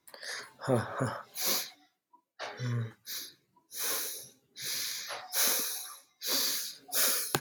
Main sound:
sigh